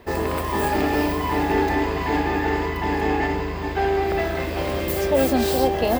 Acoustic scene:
car